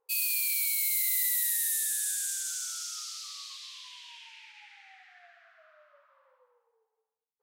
Noisy Neighbour 1
rising, sound-effect, riser, sweeper, sweep, sweeping, effect, fx